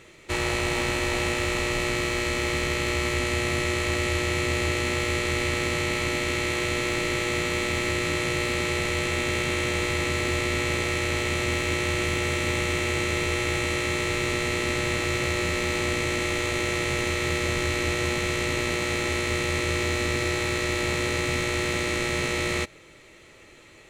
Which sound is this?
A recording of a buzzing light at night.
light, night, field-recording, noise, buzzing